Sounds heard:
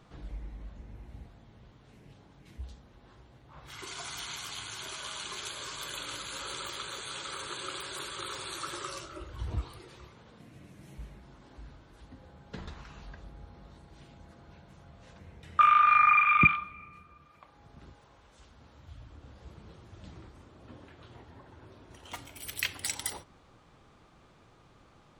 bell ringing, footsteps, keychain, running water